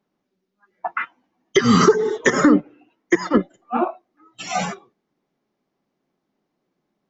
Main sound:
cough